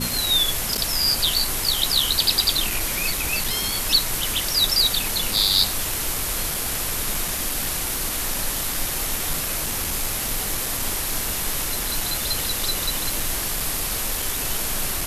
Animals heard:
Eurasian Skylark, Hawaii Amakihi